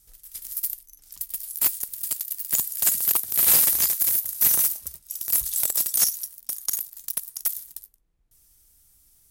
Dropping some seashells from 1 meter from the ground. Recorded indoors with a zoom H1
cash, cash-like, field-recording, foley, Hi-frec, saturated, sea-shell, seashell